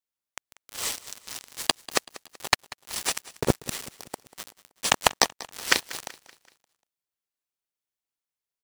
The sound of a rubber
stress ball being manipulated.
pressure, beads, rubber